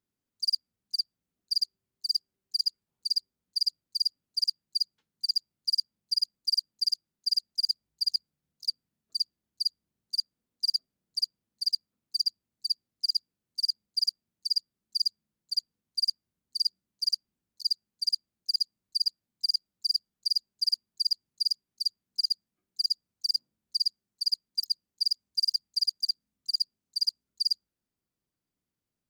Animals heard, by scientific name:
Acheta domesticus